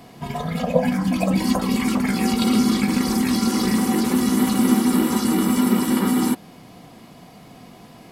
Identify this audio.
dead toilet flush
Our dormitory toilet sometimes flush very strangely. It sounds like bubbles and rumble. I recorded it two times. No idea, what cause this but recordings are mostly from morning times, between 7 and 9 AM. Recorded with Zoom H1, lovcut filtering at the very end as I probably hit the recorder loudly.